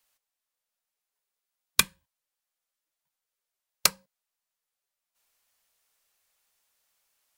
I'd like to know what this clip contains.
BEDSIDE LAMP SWITCH
A bedside lamp being swiched on and off.